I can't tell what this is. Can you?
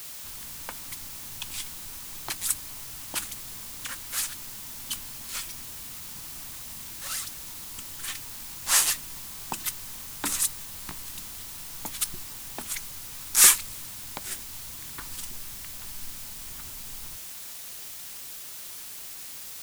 squeaky shoes
steps, foot, footstep, shoes, squeaky